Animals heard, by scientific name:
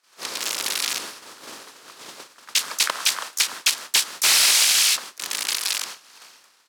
Arcyptera tornosi